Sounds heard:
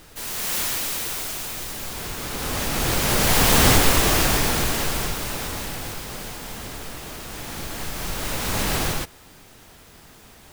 waves and surf, ocean, water